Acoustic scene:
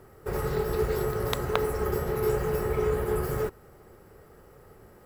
restroom